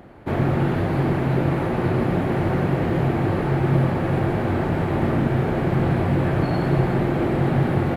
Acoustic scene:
elevator